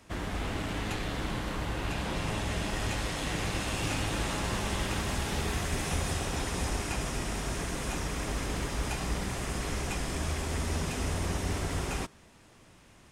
streetnoises, recorded in June 2011 at the crossing of Felberstraße / Linzerstraße / Johnstraße
noise, street, traffic